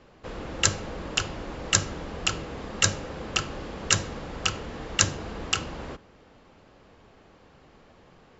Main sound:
valve